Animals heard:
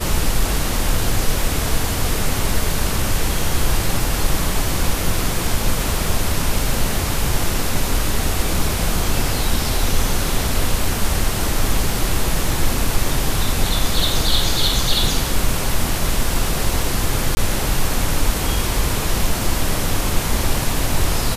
Black-throated Blue Warbler, Hermit Thrush, Ovenbird